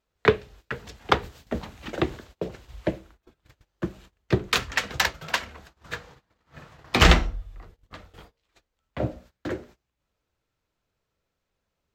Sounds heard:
door open close, footsteps